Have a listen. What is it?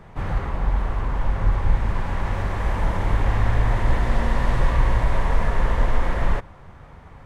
Field Recording done with my Zoom H4n with its internal mics.
Created in 2017.